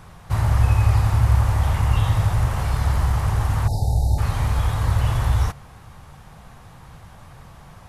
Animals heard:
Gray Catbird